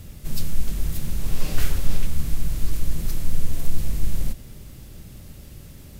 Packing a suitcase with clothes off hangers. Fast and angry. Stereo binaural recording.
stereo, angry, furious, suitcase, foley, hangers, hanger, packing, clothes, pack, binaural